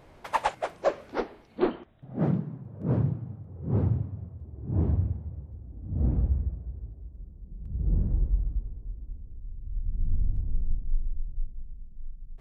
Spinning down
Spinning getting slowed down
slow-down, slow-mo, slowmo, woosh, spin